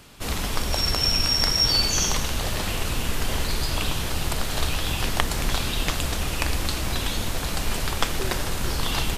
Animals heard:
Black-throated Green Warbler, Red-eyed Vireo